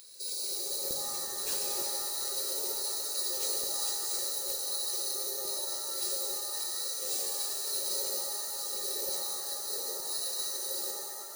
Simulação de um modelo de aparelho mais antigo, sem programação para distinguir sons “mais importantes”, faz com que a ampliação do ruído do comboio e das pessoas a conversar ao mesmo tempo.
rudo, comboio, conversa